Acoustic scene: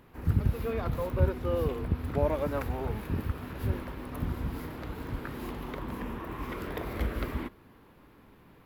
residential area